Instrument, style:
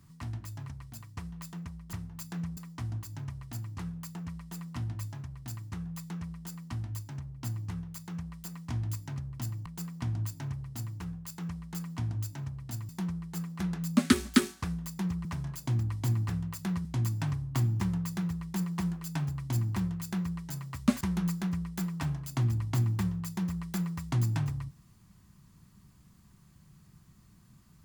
drum kit, latin